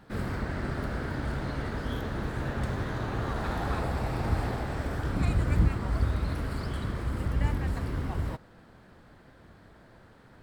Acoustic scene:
residential area